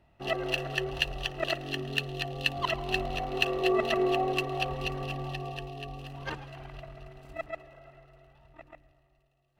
Creative Sounddesigns and Soundscapes made of my own Samples.
Sounds were manipulated and combined in very different ways.
Enjoy :)
Atmospheric, Clock, Mechanical, Mechanism, Perpetual, Sci-Fi, Sound-Effect, Soundscape, Synth, Ticking, Time, Timer